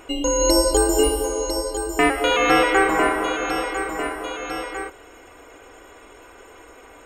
semiq fx 10
abstract, delay, digital, effect, efx, electric, electronic, future, fx, glitch, lo-fi, noise, sci-fi, sfx, sound, sound-design, sound-effect, soundeffect, strange, weird